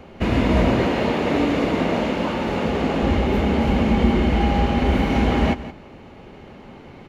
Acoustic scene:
subway station